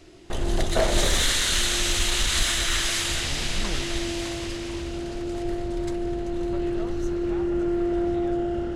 noise of metal scraps being piled on the docks of the Seville harbor. Shure WL183 capsules, Fel preamp, Olympus LS10 recorder. Recorded in the port of Seville during the filming of the documentary 'El caracol y el laberinto' (The Snail and the labyrinth), directed by Wilson Osorio for Minimal Films. Thanks are due to the port authority for permission to access the site to record, and in particular to the friendly crane operator